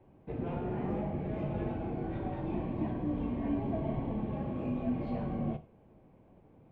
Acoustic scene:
subway station